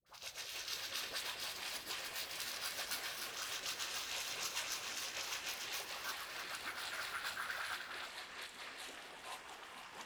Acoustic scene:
restroom